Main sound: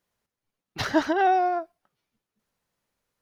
laughter